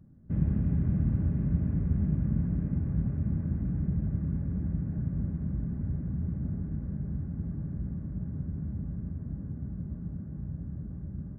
Big Reverb Kick 2
A kick Drum with a massive reverb tail
drum, kick, massive, reverb, tail